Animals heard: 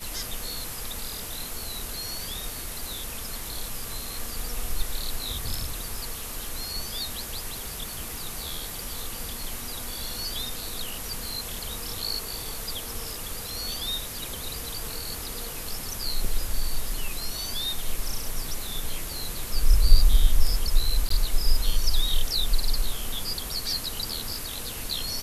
Eurasian Skylark, Hawaii Amakihi